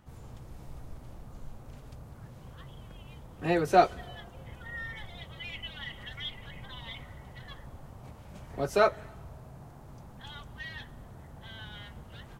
field smoking-2
smoking in front of my apt with rode stereo condenser
late, night, smoking, street